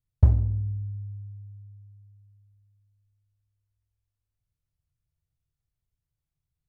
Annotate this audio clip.
Frame drum oneshot RAW 03
Recording of a simple frame drum I had lying around.
Captured using a Rode NT5 microphone and a Zoom H5 recorder.
Edited in Cubase 6.5
Some of the samples turned out pretty noisy, sorry for that.
simple, oneshot, percussion, hit, drum-sample, raw, low, drumhit, world, sample, frame-drum, deep